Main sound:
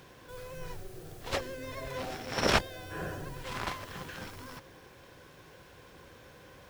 mosquito